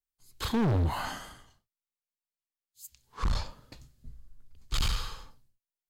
voice of user AS060822